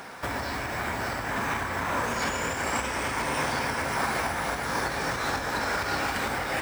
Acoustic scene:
residential area